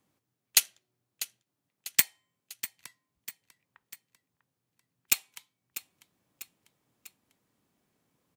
Pistols dry firing
A Glock 17 and a Walther PPK being dry fired (the click a ampty gun makes).
click, dry-fire, glock, gun, out-of-ammo, OWI, pistol, sfx, sound-effect